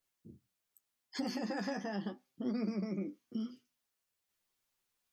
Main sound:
laughter